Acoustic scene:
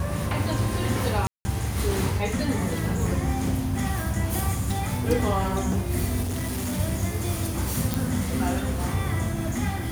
restaurant